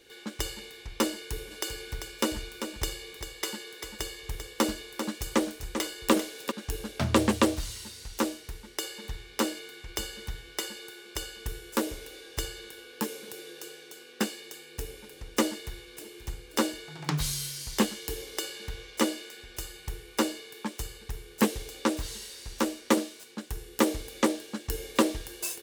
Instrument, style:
drum kit, funk